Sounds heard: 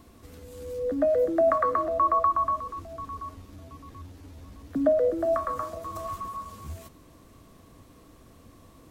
phone ringing